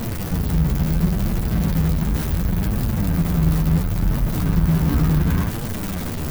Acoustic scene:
residential area